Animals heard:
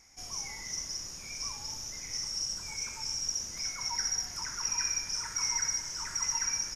Hauxwell's Thrush, Purple-throated Fruitcrow, Thrush-like Wren